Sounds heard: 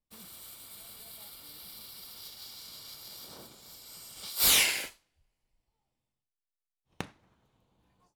fireworks, explosion